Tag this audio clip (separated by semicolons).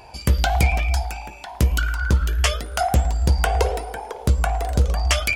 beat; drum; electro; loop